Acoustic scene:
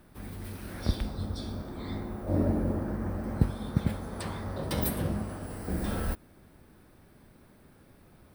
elevator